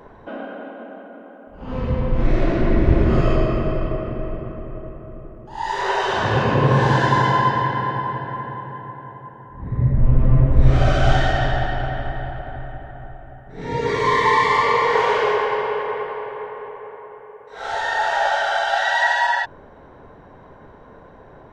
Insane Laughing & Singing Ghost
I added Stereo Reverb, an effect plugin created by Fons Adriaensen. The resulting sound reminds me of shrill, almost-inhuman gibbering, mixed with insane opera-like singing, of the sort that you may hear echoing through the halls of a haunted Bedlam on full-moon nights. I imagine this is what the ghost of an unfortunate who perished in Bedlam might sound like.
ghostly, haunted, gothic, fear, paranormal, spectre, phantom, spooky, Halloween, ghost, creepy